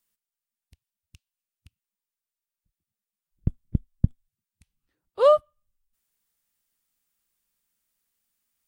hit mic 2
test sm58 hit
sm58, hit, test